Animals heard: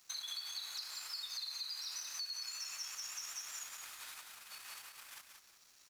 Black-throated Green Warbler, Hermit Thrush, Northern Flicker, Winter Wren